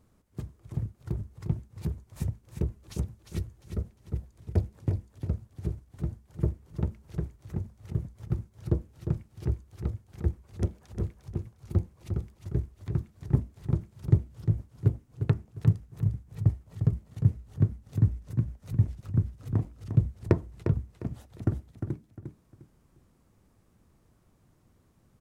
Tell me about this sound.
Footsteps Running On Wooden Floor Fast Pace
Sneakers, Woman, Wooden, Fabric, fast-pace, Foley, Hard-Floor, Trousers, Shoes, fast-speed, Staggering, Man, Wood, Asphalt, High-Heels, Boots, Walk, Clothing, Trainers, Quiet, Running, Hardwood-Floor, Footsteps, Heels, Concrete, Floor, Wooden-Floor, Walking